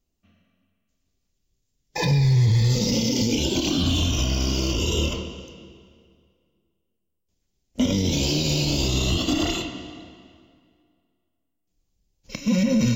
here is a few greatly disturbing monster sounds I recorded :)
Recorded with Sony HDR PJ260V then edited with Audacity
beast, beasts, big, creature, creepy, growl, growls, horror, huge, monster, noise, noises, scary, sounds